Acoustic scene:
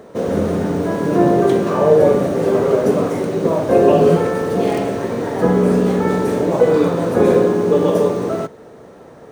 cafe